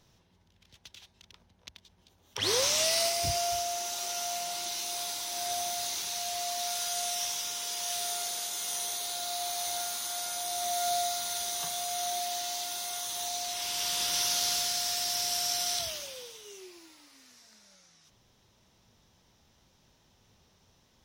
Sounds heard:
vacuum cleaner